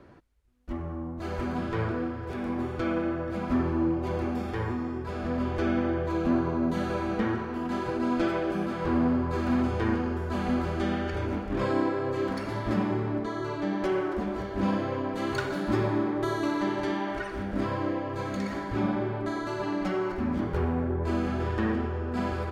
E Minor Unicorn
Acoustic guitar with chorus effect.
experimental, chorus, guitar, instrumental, acoustic, music